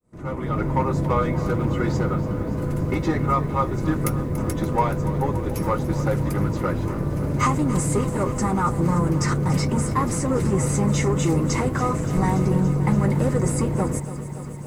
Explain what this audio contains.
Qantas City Flyer 670 - Safety
Safety announcement. Recording chain - Edirol R09HR internal mics.
aeroplane, aircraft, airplane, ambience, announcement, boeing-737, cabin-noise, field-recording, jet, qantas